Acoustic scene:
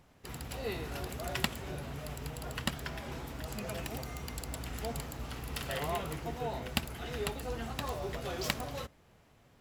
crowded indoor